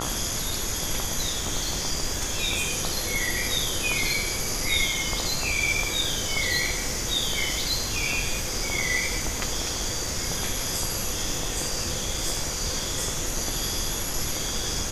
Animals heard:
Hauxwell's Thrush